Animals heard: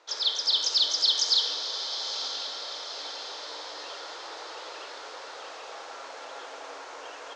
Ovenbird, Pine Warbler, Red-eyed Vireo